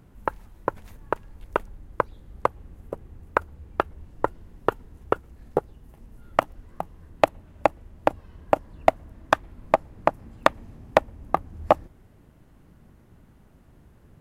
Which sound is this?
sonicsnaps EBG 2
Knocking on wood.
Field recordings from Escola Basica Gualtar (Portugal) and its surroundings, made by pupils of 8 years old.
sonic-snap
Escola-Basica-Gualtar
Escola-Basica-Gualtar, sonic-snap